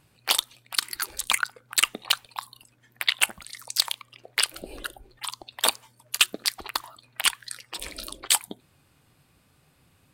Lip Smacking Sound
A recording of someone eating some gum very loudly
gum, lips, mouth, chewing, smacking